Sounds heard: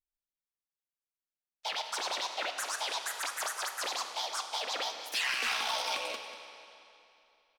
scratching (performance technique), musical instrument, music